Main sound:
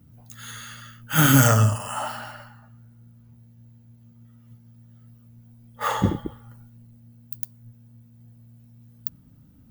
sigh